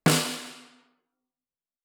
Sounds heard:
snare drum, drum, percussion, musical instrument, music